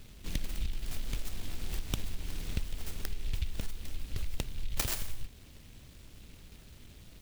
Men shoes - walking
foley, foot, step, walk